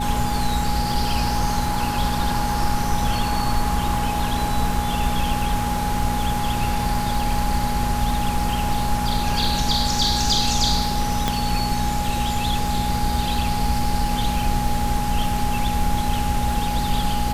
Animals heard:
Black-capped Chickadee, Black-throated Blue Warbler, Black-throated Green Warbler, Blackburnian Warbler, Ovenbird, Pine Warbler, Red-eyed Vireo